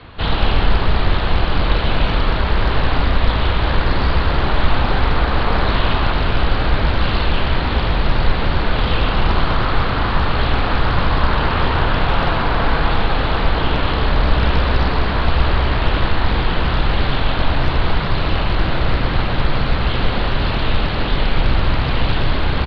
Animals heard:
Red-eyed Vireo